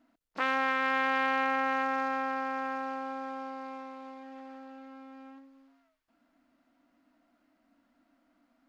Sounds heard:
trumpet, brass instrument, musical instrument, music